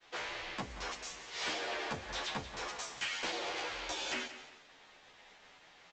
Cool Drum Loop